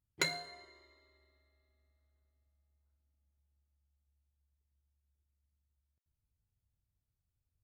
srhoenhut mfp F
A single note played on a Srhoenhut My First Piano. The sample name will let you know the note being played. Recorded with a Sennheiser 8060 into a modified Marantz PMD661.
toy, children, one-shot, srhoenhut, sample, piano, funny, my-first-piano, note